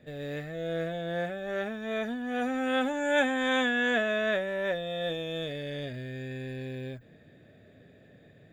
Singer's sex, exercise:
male, scales